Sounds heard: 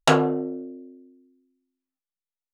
snare drum, drum, percussion, musical instrument, music